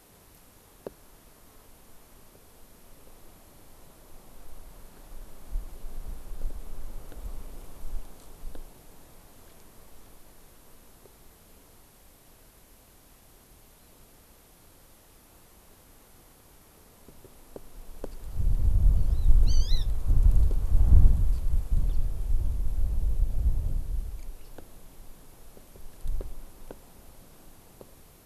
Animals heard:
Hawaii Amakihi